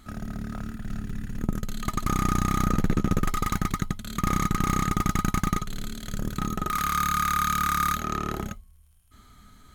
MILK FROTHER ON MIC CABLE 1
Took hand held electric milk frother and played the mic cable with it. Sounds like a construction site.
drill, noise